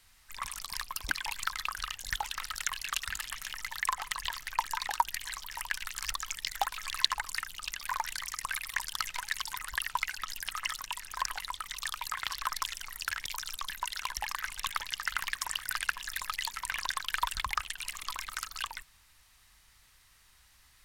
saddle mountain stream
A small stream flowing down some rocks making a pleasant sound.Recorded with Zoom H4 on-board mics.
field-recording, flow, geotagged, liquid, nature, stream, trickle, water